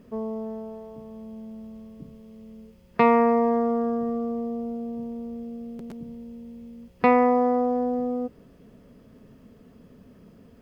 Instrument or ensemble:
electric guitar